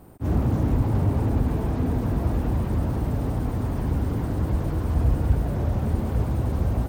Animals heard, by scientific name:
Tettigonia viridissima